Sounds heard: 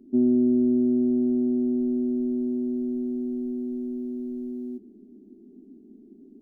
bass guitar, guitar, plucked string instrument, musical instrument, music